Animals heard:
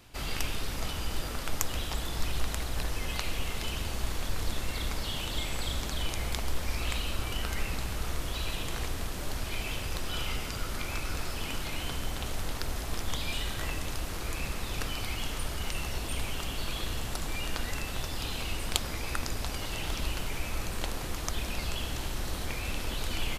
American Crow, American Robin, Ovenbird, Red-eyed Vireo, Unknown, Wood Thrush, Yellow-rumped Warbler